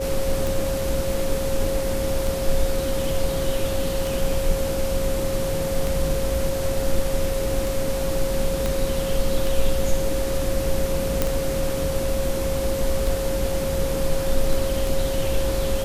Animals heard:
Purple Finch